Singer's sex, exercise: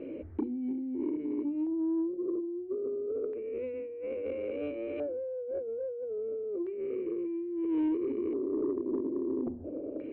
female, scales